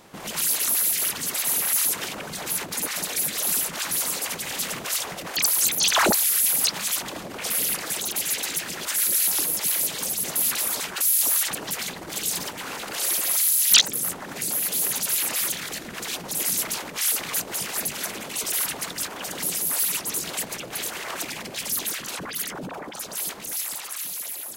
This sample is part of the “Wind” sample pack. Created using Reaktor from Native Instruments. Similar to Wind14, but with less strange interruptions.
ambient, wind, soundscape, drone, reaktor